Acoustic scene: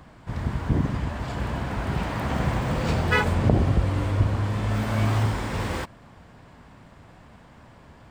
street